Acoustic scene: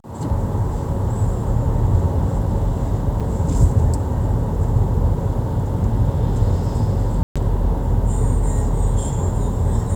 car